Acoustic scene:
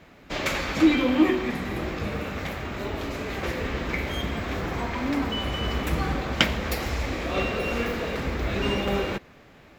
subway station